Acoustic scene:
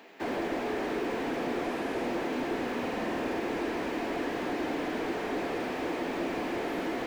street